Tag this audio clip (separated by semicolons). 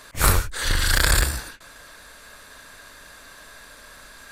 RPG; Speak; Talk; Vocal; Voice; Voices; arcade; creature; fantasy; game; gamedev; gamedeveloping; games; gaming; goblin; imp; indiedev; indiegamedev; kobold; minion; sfx; small-creature; videogame; videogames